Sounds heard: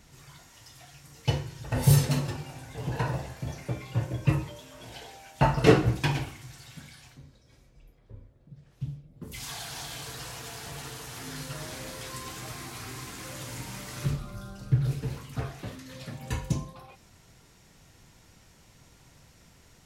cutlery dishes, phone ringing, running water